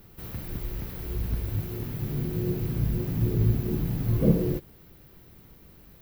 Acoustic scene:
elevator